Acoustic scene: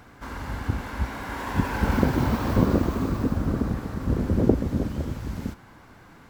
street